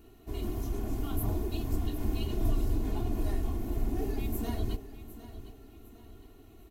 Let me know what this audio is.
A short ride in the Athens underground which took place on the 15th of July 2019.
People talking can be heard, the different announcements for each station, the door opening and closing etc.